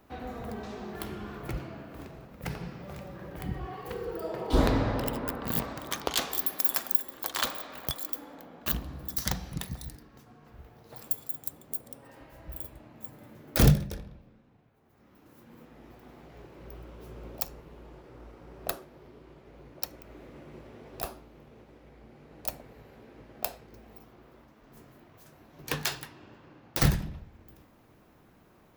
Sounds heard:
door open close, footsteps, keychain, light switch